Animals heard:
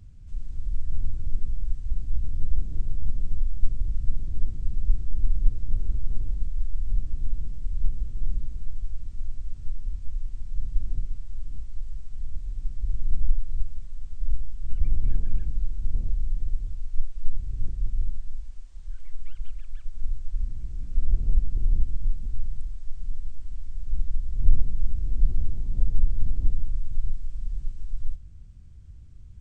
Band-rumped Storm-Petrel